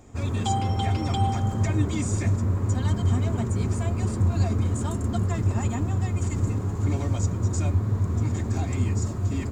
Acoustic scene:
car